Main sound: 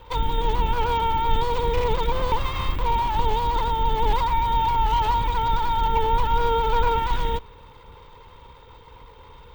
mosquito